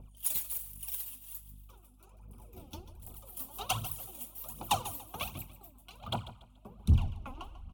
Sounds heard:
door open close, keychain